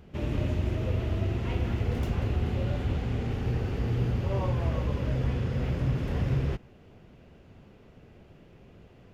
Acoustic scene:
subway